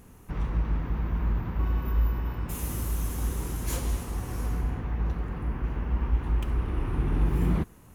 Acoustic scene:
residential area